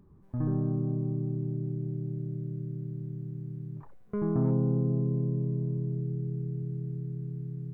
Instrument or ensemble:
electric guitar